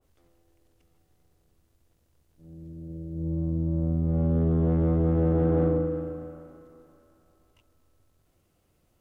See 1 through 5 if you haven't. The intent was to create an eerie noise by recording feedback noise from the amp using a guitar. Mission accomplished.
amp, feedback, guitar, hum, noise, tone